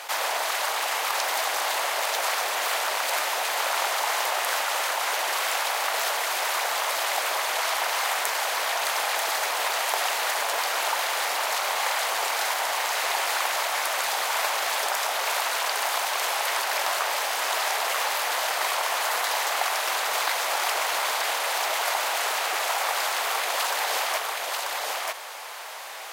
Short recording of a weir in Hannover. The river Leine was pretty full, when I did this recording near the Leineinsel in the south of the town in February 2008. OKM II microphones with the A3 adapter and the iRiver ihp-120. The microphones were placed on a wall, because of the wind.
The amazing thing is this geotagging thing! I made a mark right on the spot.
stream, water, river, weir, splash, flickr, field-recording